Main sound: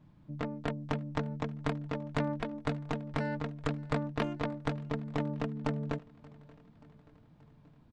guitar